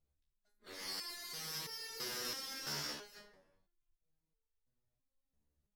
Balloon Inflate 1
Recorded as part of a collection of sounds created by manipulating a balloon.
Balloon, Blow, Breath, Inflate, Machine, Plane, Soar